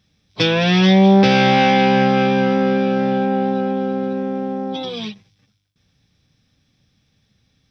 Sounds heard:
guitar, plucked string instrument, musical instrument, music